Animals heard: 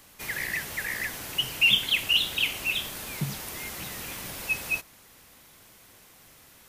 Common Bulbul